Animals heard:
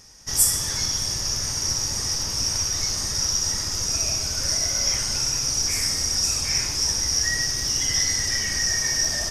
Black-faced Antthrush, Gray Antbird, Hauxwell's Thrush, Plain-winged Antshrike, Plumbeous Pigeon